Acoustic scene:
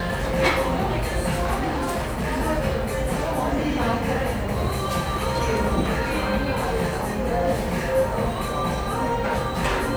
cafe